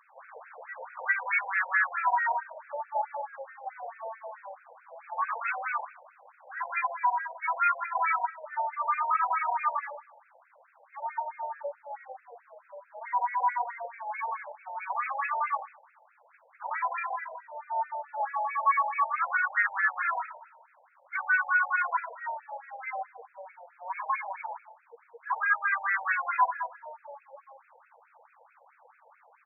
2 cats having an argument